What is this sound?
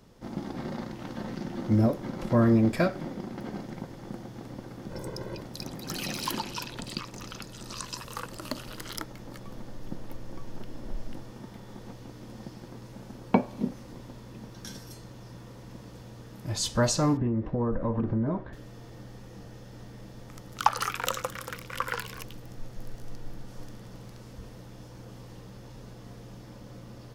Pouring Milk & Espresso
This is a recording of pouring the steamed milk and espresso in a cup.
Sorry in advance for my voice, narrated each step of the process.
This recording has not been altered.
Signal Flow: Synco D2 > Zoom H6 (Zoom H6 providing Phantom Power)
espresso, pouring, cup, liquid